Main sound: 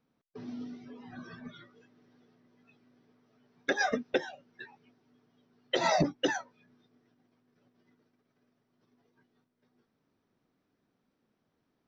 cough